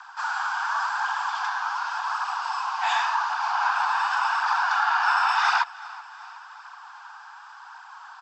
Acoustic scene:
residential area